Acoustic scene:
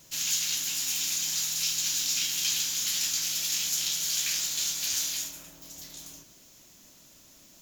restroom